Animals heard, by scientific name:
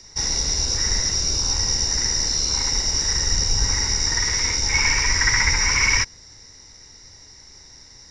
Boana albopunctata